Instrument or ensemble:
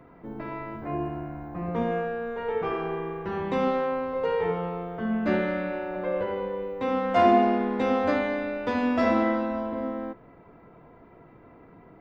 solo piano